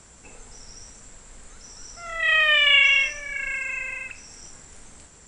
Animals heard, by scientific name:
Physalaemus albonotatus